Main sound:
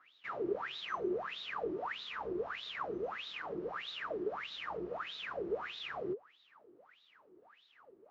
fan